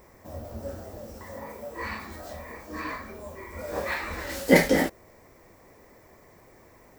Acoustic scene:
restroom